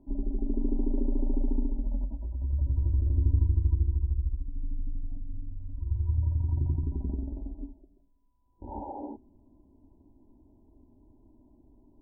Lion Growling, Roaring and Breathing. Good Sound.
Echos, Growl, Growling, Growls, Lion, Lion-Breathing, Lion-Growling, Lion-of-Judah, Lion-Roaring, Roar, Tiger